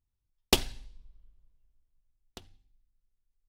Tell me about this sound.
Windows being broken with various objects. Also includes scratching.
break, breaking-glass, indoor, window